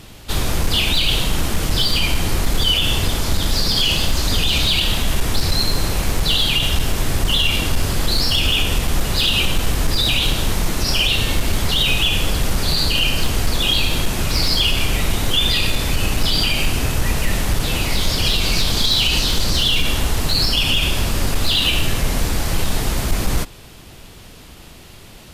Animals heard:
Ovenbird, Red-eyed Vireo